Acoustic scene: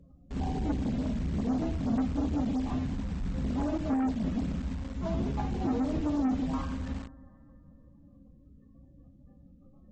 bus